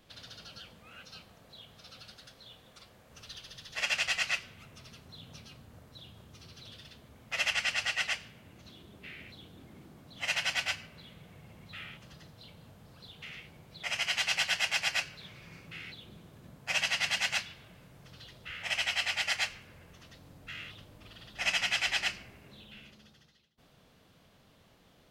Harakka ääntelee, räkättää lähellä. Taustalla pikkulintuja, etäinen lentokone.
Paikka/Place: Suomi / Finland / Vihti
Aika/Date: 27.06.1979